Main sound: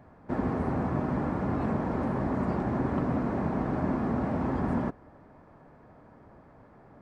airplane